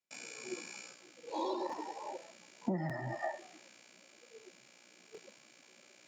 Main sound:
sigh